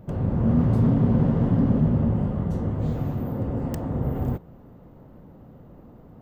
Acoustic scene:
bus